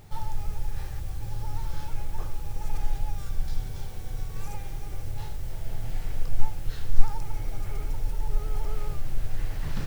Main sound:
mosquito